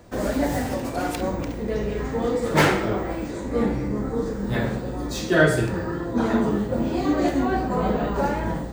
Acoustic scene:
cafe